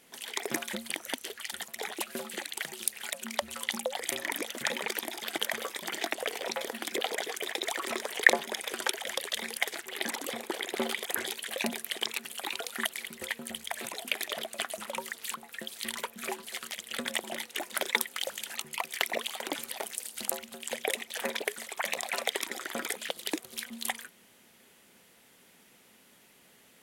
Fast, Low Frequency Dropping Water
Single Small Fountain Recorded with Zoom H4
gurgle, gurgling, ambient, relaxing, shallow, creek, stream, water, babbling, flow, liquid, splash, drip, bubbling, brook, meditation, field-recording, nature, flowing, waterfall, meditative, relaxation, trickle, river